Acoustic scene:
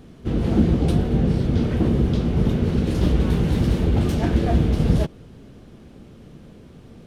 subway